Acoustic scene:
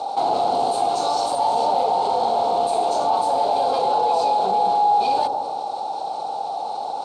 subway